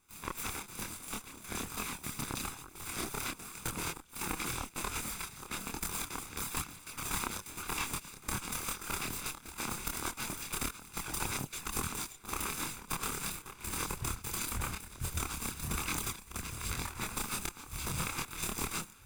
Snowshoeing on hard packed snow.
Two people snowshoeing on hard packed snow, one wearing neoprene snow pants.
File sounds much less compressed when downloaded.
Some intermediate wind sound and distant voices.
Recorded on an Olympus LS7 portable digital recorder.
snowshoes, footsteps, snowshoeing, marching, two-people, hard-pack, soldiers, mountain, field-recording, LS7, couple, hard-packed, walking, winter, snow